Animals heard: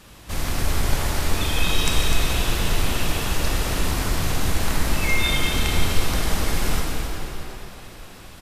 Great Crested Flycatcher, Wood Thrush